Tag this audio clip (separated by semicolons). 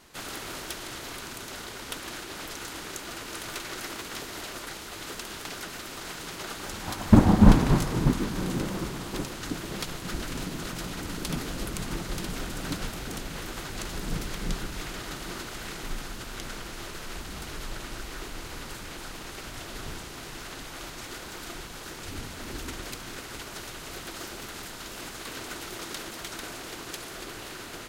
hail; rainstorm